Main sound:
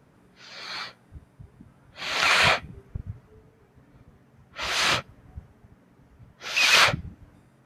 sniff